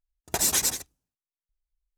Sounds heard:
writing, domestic sounds and home sounds